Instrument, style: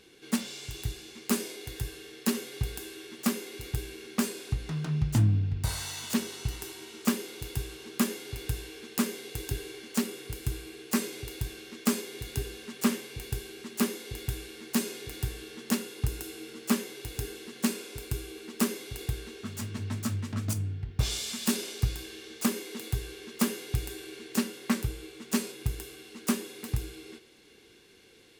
drum kit, rock